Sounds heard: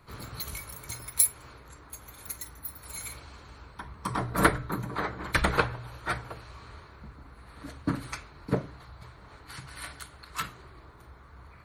door open close, footsteps, keychain